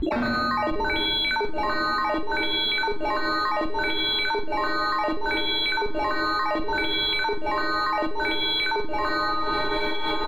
Set computer volume level at normal. Using headphones or your speakers, play each tone, gradually decreasing the volume until you cannot detect it. Note the volume setting (I know, this isn't easy if you don't have a graduated control, but you can make some arbitrary levels using whatever indicator you have on your OS).
Repeat with next tone. Try the test with headphones if you were using your speakers, or vice versa.
tone, sine-wave, hearing-test